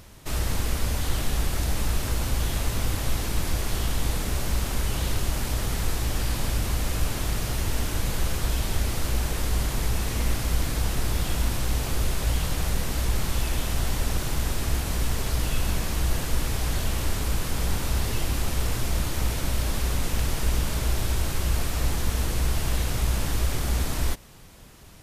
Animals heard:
Red-eyed Vireo